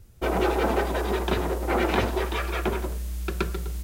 abyss ambience2
Me Scratching A Knife! But It’s In Kid’s Bedroom I Grabbed The Knife In The Kitchen
Abyss, Ambience, Dark, Darkness, Horror, Outer-Space, Pads, Scary